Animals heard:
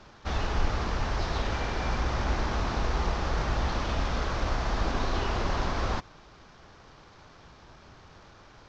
Blue Jay, Red-eyed Vireo